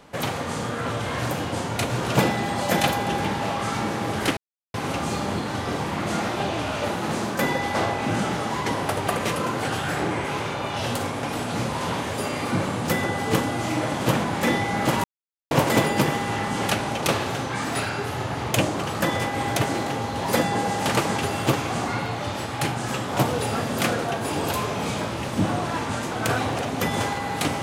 Recordings of vintage 1960-70s Pinball machines being played at the Silver Ball Museum, Asbury Park, New Jersey, Jersey Shore, USA
Sony PCM-D50